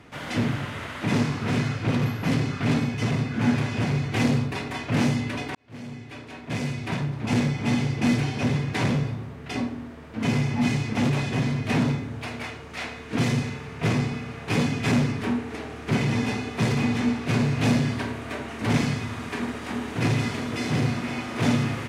drumming workshop 201104
20.04.2011: about 19.30.Niepodleglosci Av. in the center of Poznan/Poland. drumming workshop in the University building. the sound was audible outside. I was recording in front of one of the windows.
poland, noise, beat, poznan, field-recording, workshops, drumming, street, drum